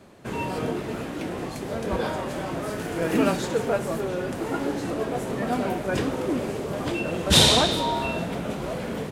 Train station - ambiance - quiet french walla - line for tickets
Early morning in a train station.
Waiting in a line for sanning tickets and access the train platform.
French walla.
people, scan, ambiance, walla, crowd, train, city, atmosphere, field-recording, departure, station, platform, ambient, rail, french, ambience